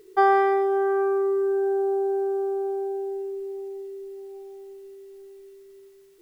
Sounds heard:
keyboard (musical), musical instrument, music